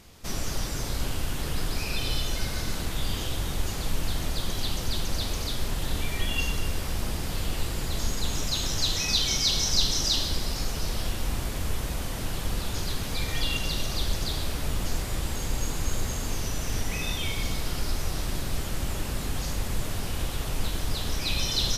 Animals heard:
Black-and-white Warbler, Chestnut-sided Warbler, Ovenbird, Red-eyed Vireo, Wood Thrush